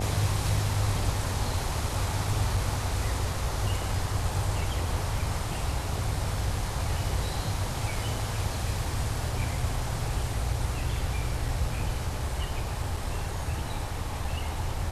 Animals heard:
Gray Catbird